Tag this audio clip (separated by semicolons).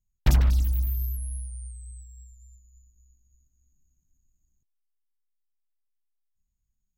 bounce; bouncy; jettison; rebound; springy; squelch; trampoline; wobble; wobbly